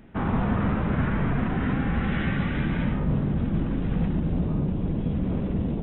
Nucular Bomb sequence 1
Bomb from alarm to launch to impact to aftermath.
Explosion, Nuclear, Bomb